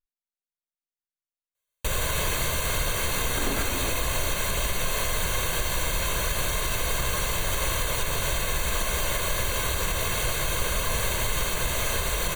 Glass Passing
Glass, Passing